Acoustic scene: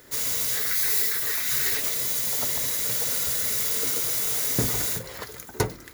kitchen